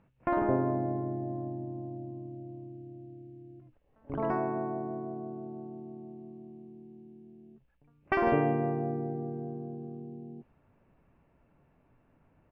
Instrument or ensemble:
electric guitar